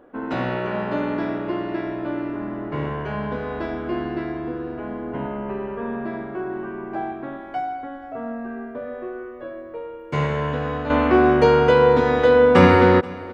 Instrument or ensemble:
solo piano